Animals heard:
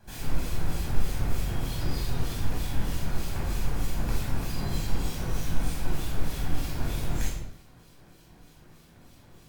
American Robin, Black-throated Green Warbler, Hermit Thrush